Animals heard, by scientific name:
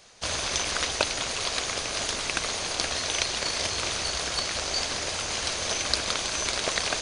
Adenomera marmorata